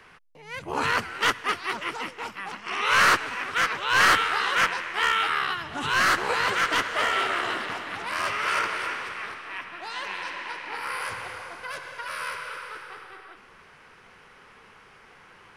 evil witch laughin compilation
group laughing loudly maniacally reverb fades in
laughs, mixed